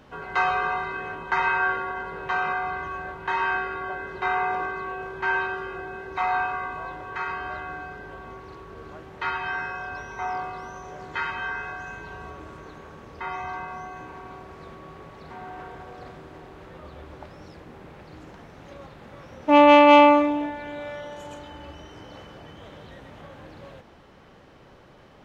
07.05.2016: recorded between 17.00 and 19.00. On Walls of Dubrovnik (Old Grad) in Croatia. Ambience of the Old Port/Harbour (birds, boat signal, chuch bells). At the end wedding fireworks. No processing (recorder martantz pmd620mkii + shure vp88).